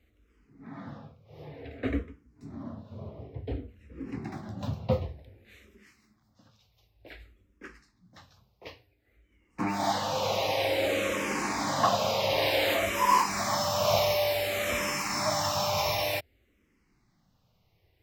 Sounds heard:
footsteps, vacuum cleaner, wardrobe drawer open close